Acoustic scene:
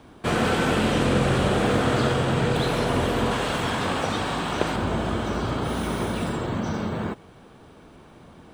residential area